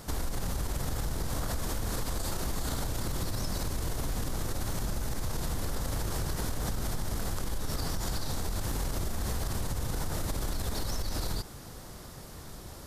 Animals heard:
Magnolia Warbler, Northern Parula